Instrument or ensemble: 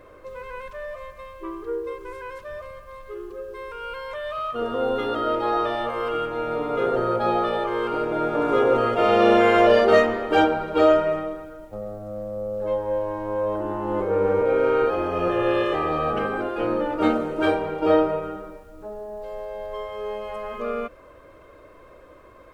wind octet